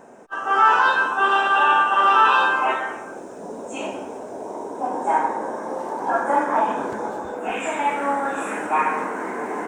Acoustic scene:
subway station